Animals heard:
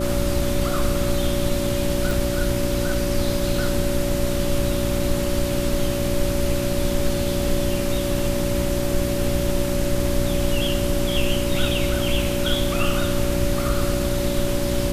American Crow, Chestnut-sided Warbler, Scarlet Tanager, Veery